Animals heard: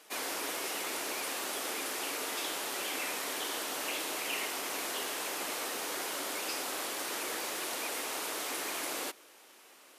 Black-headed Grosbeak